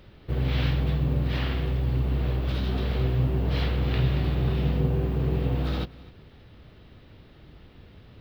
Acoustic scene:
elevator